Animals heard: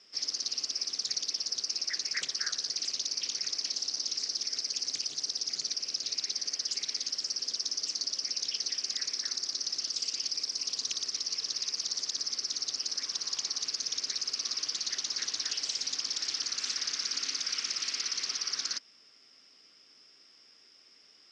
Red-chested Cuckoo